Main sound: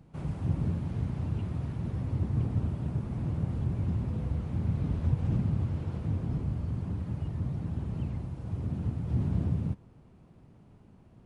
bird chirp